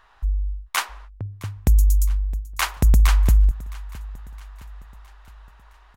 130 super vintage drums 01
old school vintage drum
club, drums, free, phat, vintage